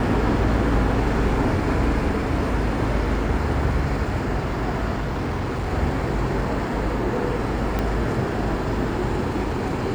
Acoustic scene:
street